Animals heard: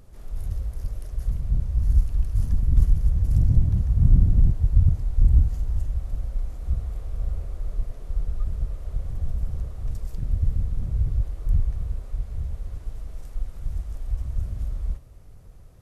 Canada Goose